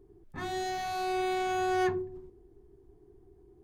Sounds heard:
bowed string instrument, musical instrument, music